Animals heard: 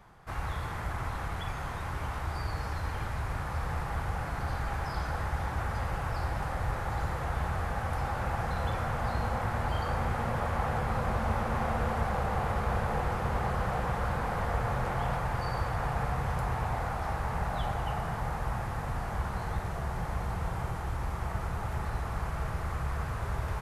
unidentified bird